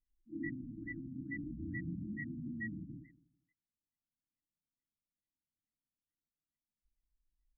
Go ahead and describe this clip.
1. of 4 Monster Screams (Dry and with Reverb)
Monster Scream 1 DRY